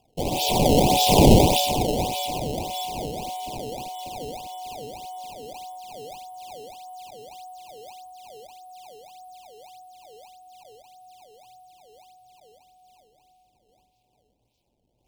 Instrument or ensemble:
suspended cymbal